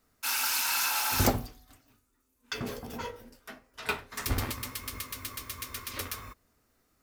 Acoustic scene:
kitchen